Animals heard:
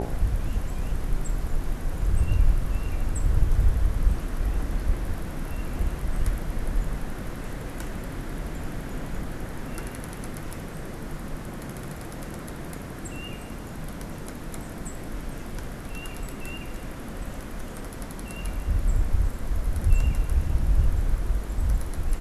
Tufted Titmouse